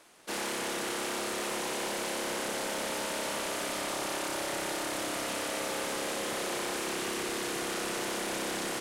The Garwood M134G Minigun demo by R&R; Exotic Machines. Audio from HDV camera mics, 4 feet from gun.